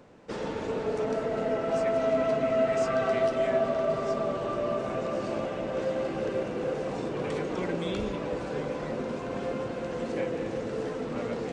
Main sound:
singing